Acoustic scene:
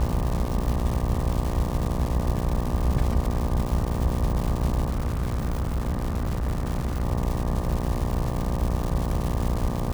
car